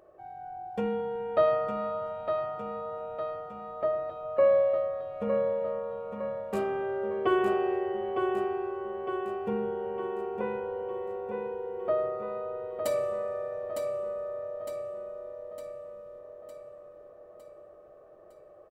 prepared piano impro 1
Excerpt from an improvisation with a prepared piano, recorded with an Audio-Technica AT2020.
prepared, ambiance, improvisation, piano